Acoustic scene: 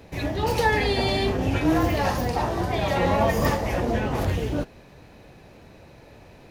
crowded indoor